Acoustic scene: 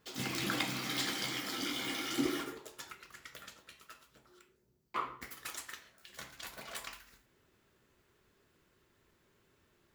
restroom